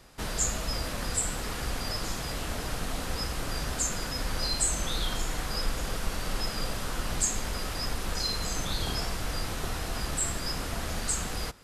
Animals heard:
Rufous-capped Warbler